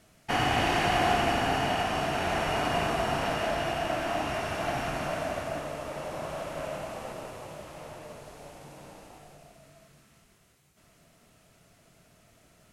Distant Passenger Jet Landing
Sounds like a passenger jet landing that is relatively close. I made this in Audacity by recording myself blowing into the microphone, then distorting it and stretching it to sound like a jet.
audacity, blowing, distant, into, jet, landing, microphone, modified, muffled, passenger